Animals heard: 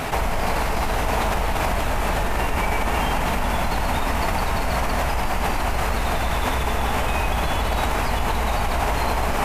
Black-throated Blue Warbler, Hermit Thrush, Winter Wren